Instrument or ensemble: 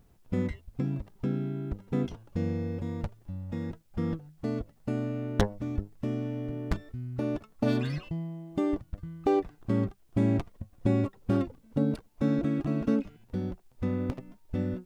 acoustic guitar